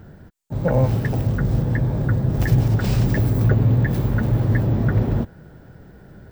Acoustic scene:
car